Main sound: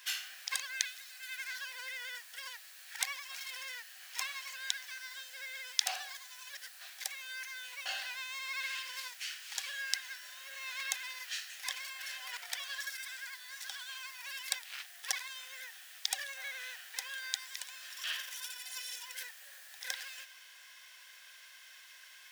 mosquito